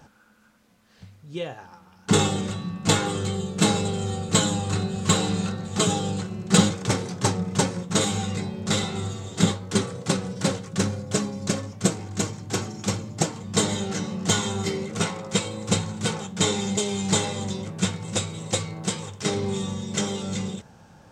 Fooling around on a horribly out of tune guitar. Recorded on a cheap microphone.
acoustic, awful, guitar, out-of-tune